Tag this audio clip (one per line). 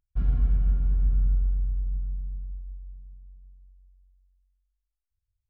bass
dismay
eerie
emphasis
hit
horror
jump
low
oh-dear
scare
startle
stinger